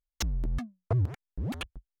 JCHC Loop 013
Here are some highlights from a collection of loops which I made using a home-built Reaktor ensemble. They're all based on a little FM synth instrument, whose parameters are modulated by a bank of 16 sequencers. They sound like John Chowning humping a cheap calculator. Hope you like them.
fm, glitch, loop, minimal, techno